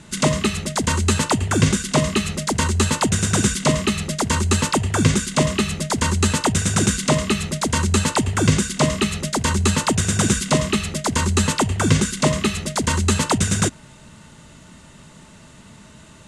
I've made this out of a few drum samples in FL Studio and placed a deep rolling bassline underneat it to make it flow.